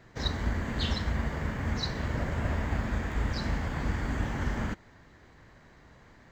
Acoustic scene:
residential area